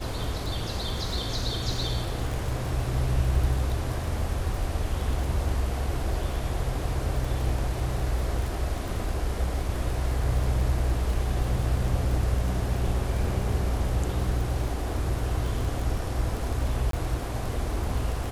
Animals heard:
Ovenbird